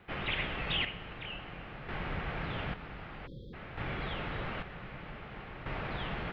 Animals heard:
Western Tanager